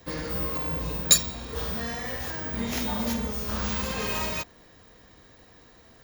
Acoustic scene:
restaurant